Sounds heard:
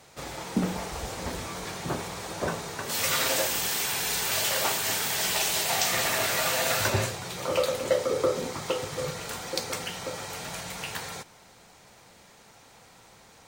footsteps, running water